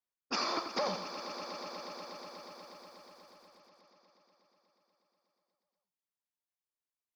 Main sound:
cough